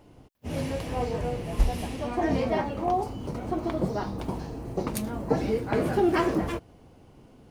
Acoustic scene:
cafe